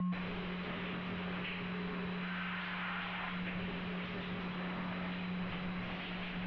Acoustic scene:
restroom